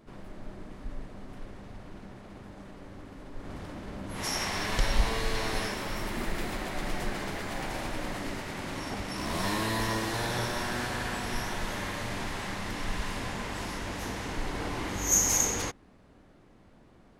1 minute of Brisbane city around midnight.